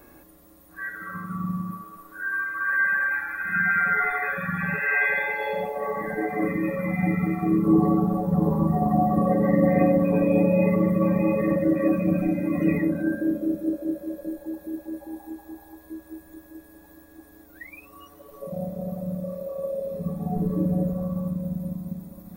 Noise reduction of aeolian guitar played with hair drier